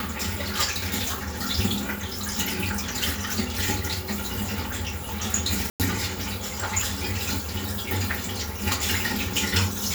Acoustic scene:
restroom